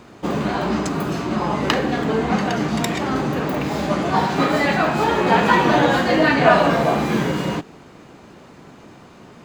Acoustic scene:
restaurant